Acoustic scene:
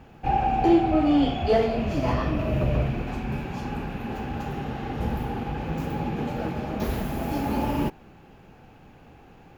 subway